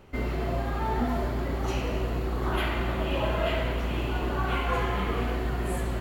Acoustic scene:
subway station